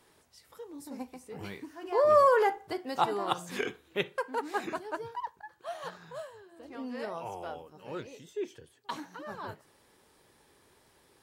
Interior vocal (French) ambiences: garden party or reception for a non-specific celebration